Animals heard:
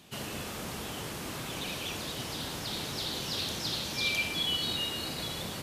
Hermit Thrush, Ovenbird, Red-eyed Vireo